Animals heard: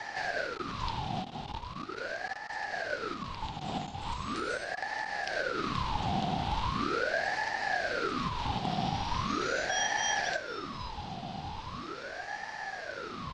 Black-throated Green Warbler, Blackburnian Warbler